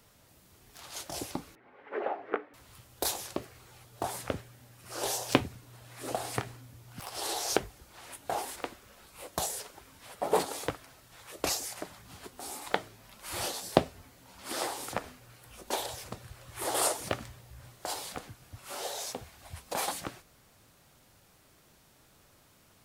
Footsteps, slippers dragging on tile
Slippers dragging on bathroom tile
bathroom, drag, slippers